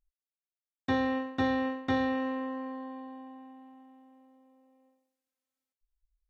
Do C Piano Sample Do C Piano Sample